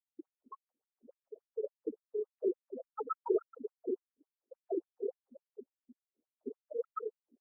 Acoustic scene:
subway station